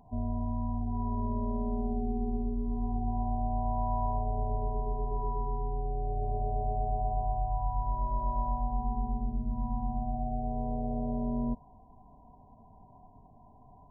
This sample is part of the "SineDrones" sample pack. 2 minutes of pure ambient sine wave. Resembling singing bowls due to some high resonances.